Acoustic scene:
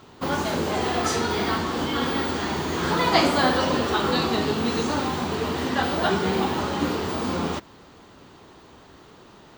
cafe